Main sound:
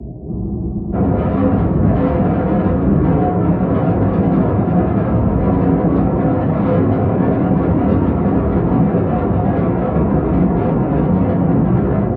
fan